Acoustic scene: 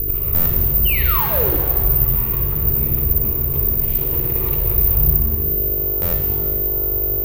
bus